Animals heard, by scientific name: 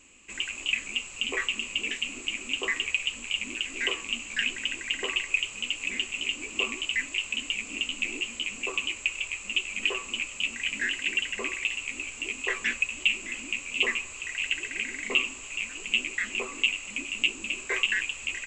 Boana bischoffi, Boana faber, Leptodactylus latrans, Sphaenorhynchus surdus